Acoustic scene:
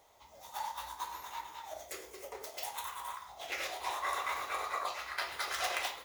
restroom